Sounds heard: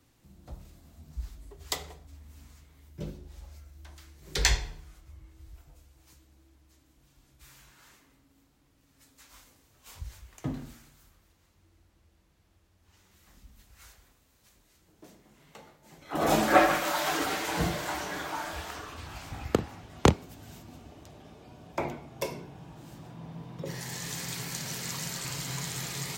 footsteps, light switch, running water, toilet flushing